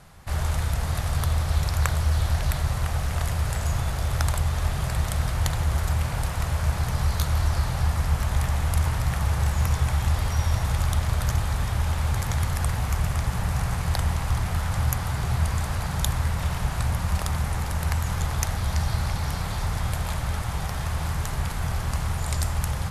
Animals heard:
Black-capped Chickadee, Chestnut-sided Warbler